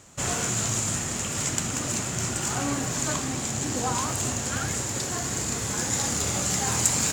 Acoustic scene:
residential area